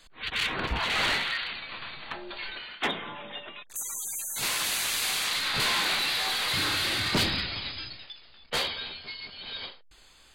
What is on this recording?
Glass riot mixdown Fresnd ud
Glass breaking effects mixed down in Audition v.3
Otherwise I'll be taking it down permanently very soon
fx, effects, Sound-Effects, synthesis, media